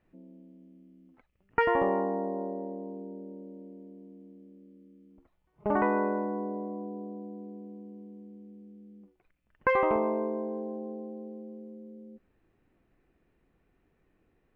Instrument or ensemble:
electric guitar